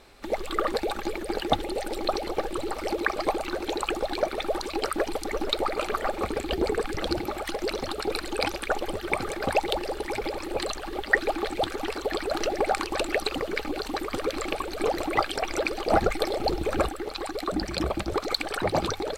Bubbles being blown through a straw into a glass of water. Works well as a looping sound effect.